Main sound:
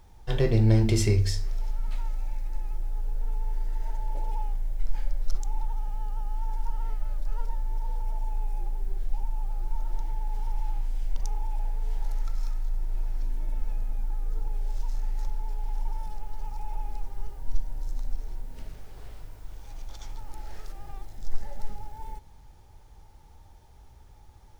mosquito